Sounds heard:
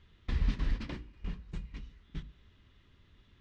train, rail transport, vehicle